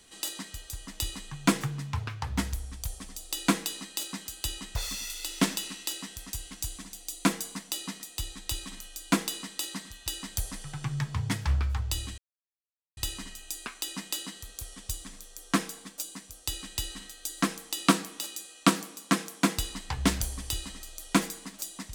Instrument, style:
drum kit, afrocuban